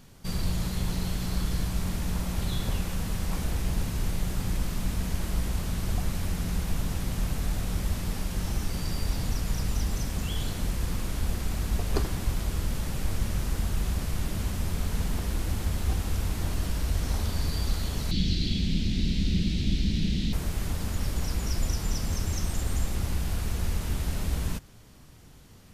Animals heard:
Black-throated Green Warbler, Blackburnian Warbler, Blue-headed Vireo, Ovenbird